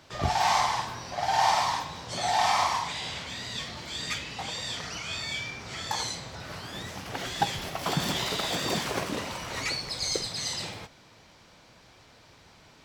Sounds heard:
bird, wild animals, animal